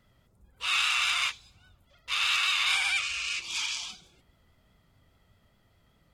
Corellas screech multiple
Multiple Australian Corella birds screeching together
Australian, Australia, screech, Corella, bird, field-recording, birdcall